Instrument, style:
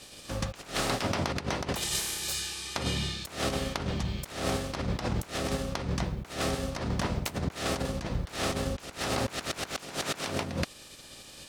drum kit, rock